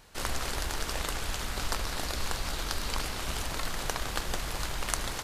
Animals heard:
Ovenbird